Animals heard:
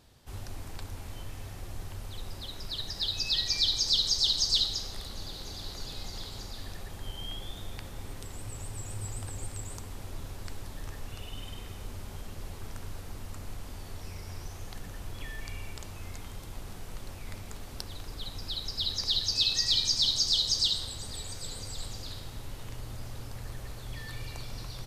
Black-and-white Warbler, Black-throated Blue Warbler, Black-throated Green Warbler, Ovenbird, Wood Thrush